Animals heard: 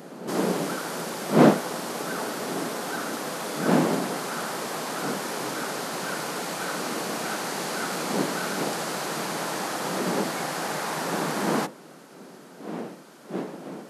American Crow